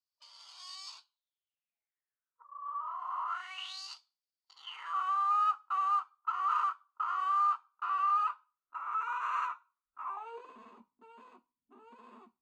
Chicken Wanting 2
A hen demands something
chicken, egg, farm, hen, nest, want